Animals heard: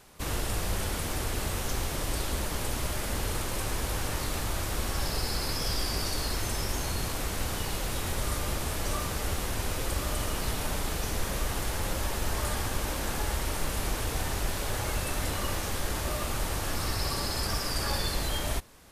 Canada Goose, Hermit Thrush, Hermit Warbler, Orange-crowned Warbler